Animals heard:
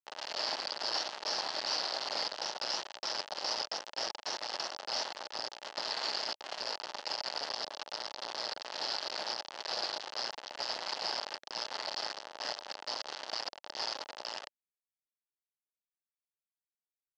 Black-faced Antthrush, Dusky-throated Antshrike, Hauxwell's Thrush